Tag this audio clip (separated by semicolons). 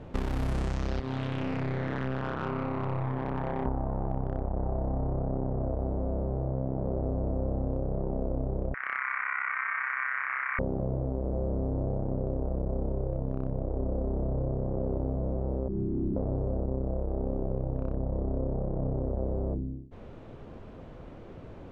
dave; sample; smith